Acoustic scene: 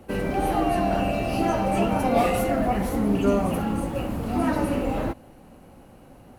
subway station